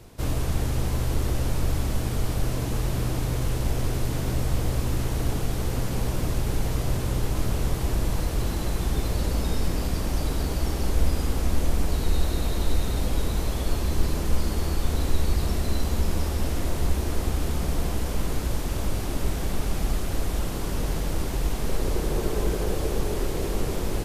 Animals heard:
Winter Wren